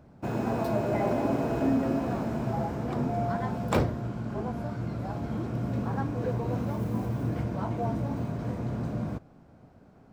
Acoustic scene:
subway station